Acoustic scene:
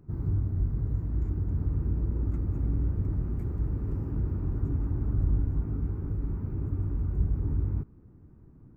car